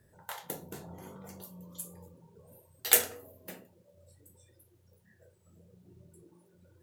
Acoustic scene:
restroom